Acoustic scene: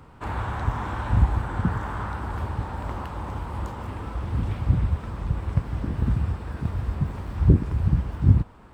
residential area